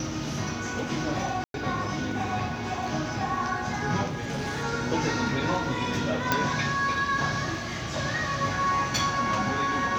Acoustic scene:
crowded indoor